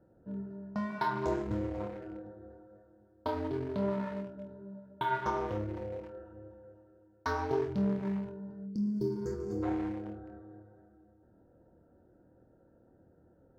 I'm floating away .
Short and sweet loopable synth riff. Just one of my randoms, enjoy.
I'm putting this in a pack called Random Music Shorts, (short 16 or 32 bar riffs and music loops) which I will be adding to every week.
music, short, relaxing, tear, synth, riff, drop, clouds, game, water, loop, soothing, ambient, sweet